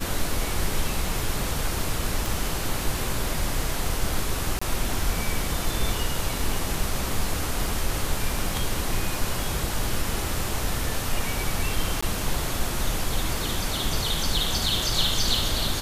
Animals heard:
Hermit Thrush, Ovenbird